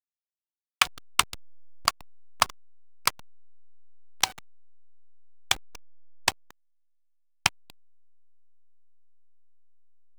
Buttons from the faceplate of an old Tektronix waveform / oscilloscope. Sennheiser ME66 to M Audio Delta
button, dial